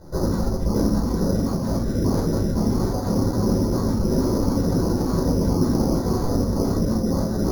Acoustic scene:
residential area